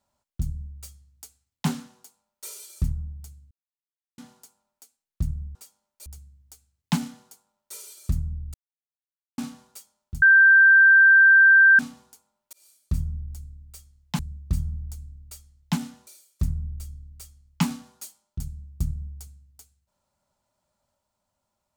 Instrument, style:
drum kit, rock